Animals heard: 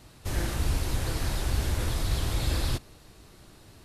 Common Yellowthroat